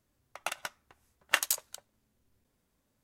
ak47 clip in
Inserting full 30 round bannana clip into AK sporter rifle recorded with B1 mic through MIC200 preamp. Mastered in cool edit 96.